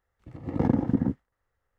Rock Scrape 2
A stereo field recording of a granite rock being slid along granite bedrock. Rode NT-4 > FEL battery pre-amp > Zoom H2 line-in.
bedrock, field-recording, grind, rock, scrape, stereo, stone, xy